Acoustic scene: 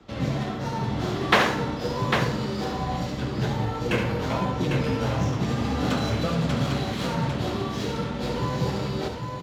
crowded indoor